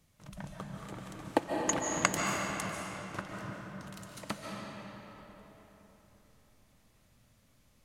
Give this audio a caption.
Dull rummaging through objects